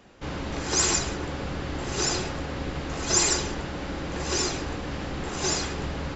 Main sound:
slide rail